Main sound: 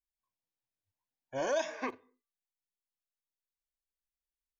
sneeze